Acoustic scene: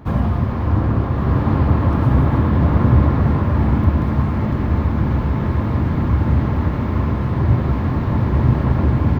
car